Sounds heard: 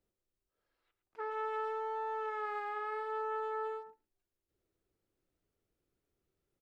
trumpet, brass instrument, musical instrument, music